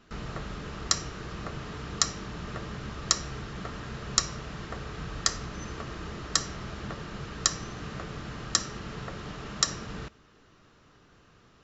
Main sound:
valve